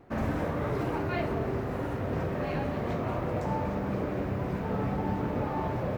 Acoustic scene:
crowded indoor